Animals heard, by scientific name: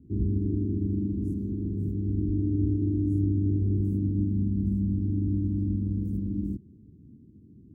Chorthippus brunneus